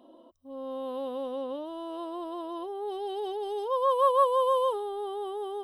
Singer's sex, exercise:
female, arpeggios